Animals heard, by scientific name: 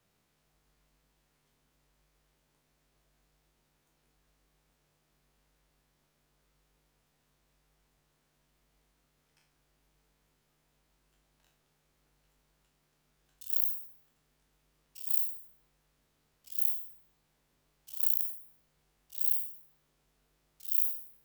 Metrioptera saussuriana